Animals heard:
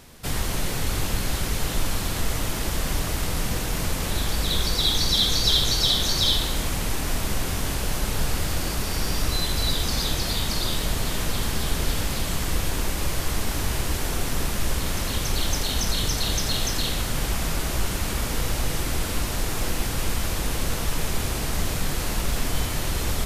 Black-throated Green Warbler, Ovenbird